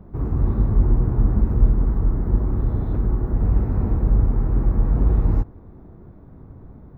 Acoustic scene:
car